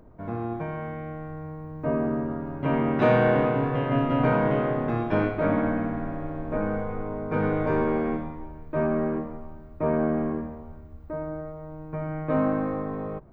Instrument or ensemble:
solo piano